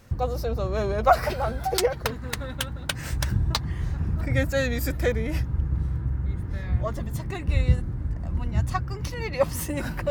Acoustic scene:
car